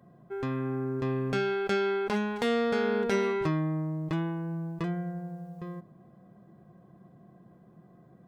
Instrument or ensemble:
acoustic guitar